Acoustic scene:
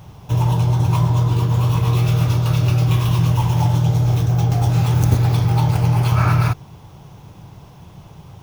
restroom